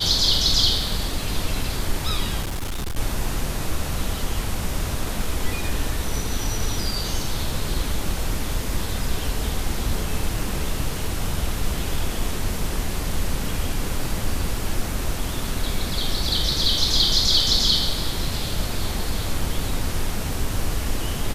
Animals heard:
Black-throated Green Warbler, Ovenbird, Wood Thrush, Yellow-bellied Sapsucker